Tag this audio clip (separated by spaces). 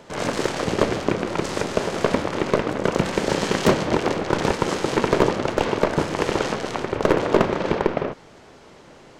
gun sfx bombardment fireworks New-Year loud saluting